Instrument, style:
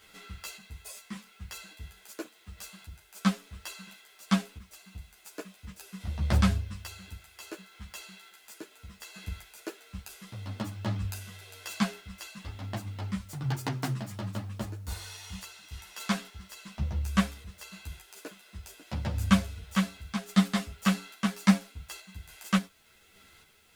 drum kit, latin